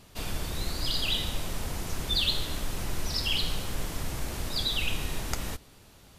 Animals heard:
Eastern Wood pewee, Red-eyed Vireo